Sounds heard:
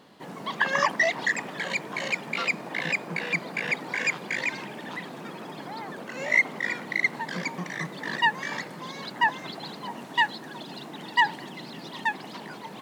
chirp and tweet, bird vocalization and bird call and bird song, bird, wild animals, animal